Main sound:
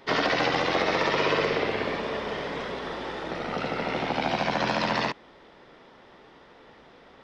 truck